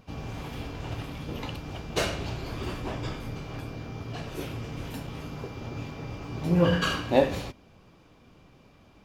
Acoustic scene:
restaurant